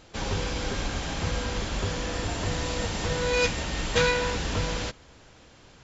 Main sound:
slide rail